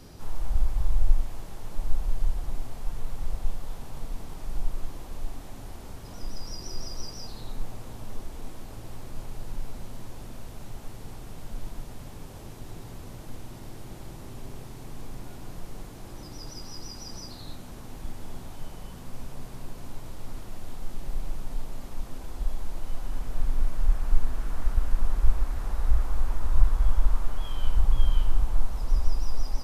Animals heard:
Black-capped Chickadee, Blue Jay, Yellow-rumped Warbler